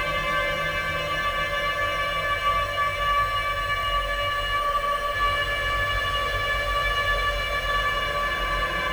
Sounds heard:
trumpet, brass instrument, musical instrument, music